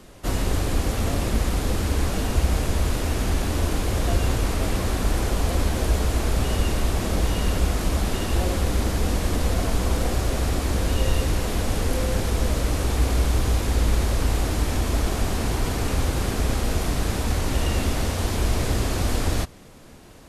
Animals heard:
Blue Jay